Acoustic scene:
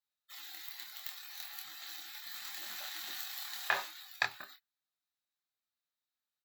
kitchen